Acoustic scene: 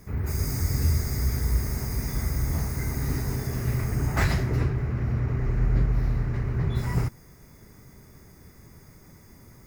bus